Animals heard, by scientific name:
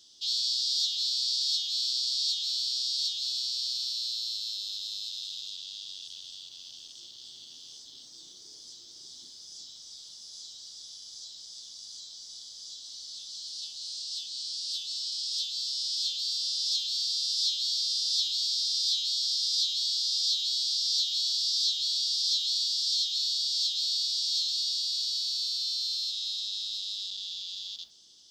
Neotibicen pruinosus